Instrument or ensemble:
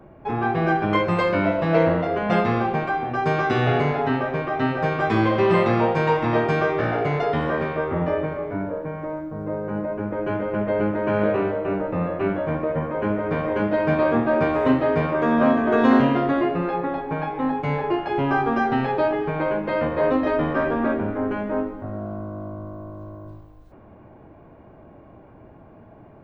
solo piano